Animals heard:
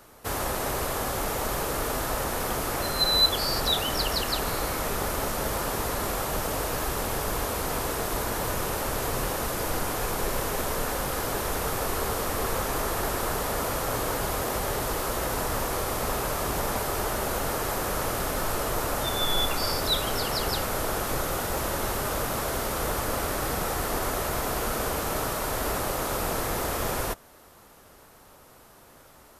White-crowned Sparrow